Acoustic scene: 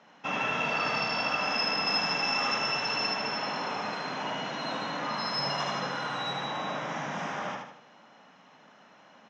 subway station